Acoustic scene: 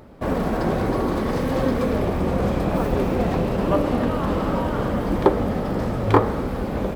subway station